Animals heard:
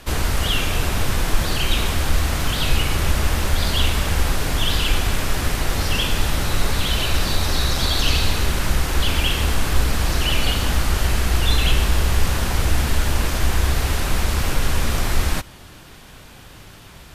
Ovenbird, Red-eyed Vireo